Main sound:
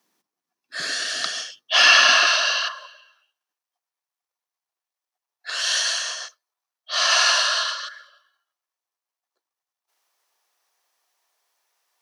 sigh